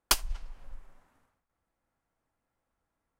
This is a free recording of a concrete/stone corner outside of masmo subway station :)